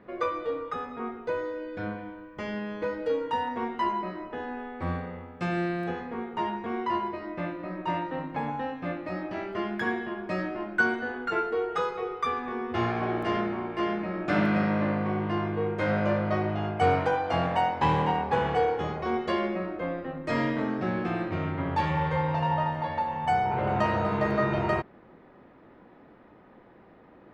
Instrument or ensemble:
solo piano